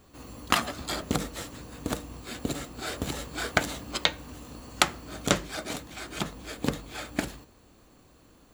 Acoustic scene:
kitchen